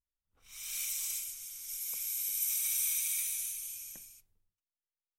Bicycle Pump - Plastic - Slow Release 04
A bicycle pump recorded with a Zoom H6 and a Beyerdynamic MC740.
Pump, Pressure, Valve, Gas